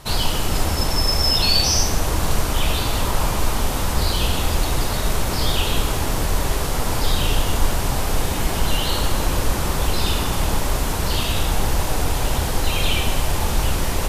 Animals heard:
Black-throated Green Warbler, Red-eyed Vireo